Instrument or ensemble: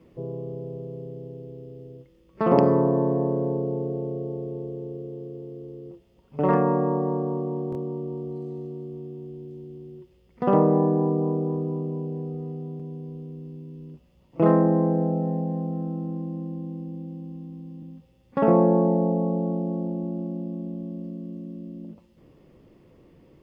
electric guitar